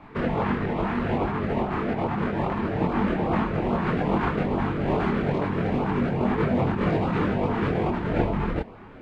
air conditioning 5
Hum of two air conditioning split-systems (outdoor part).
Recorded 2012-10-13.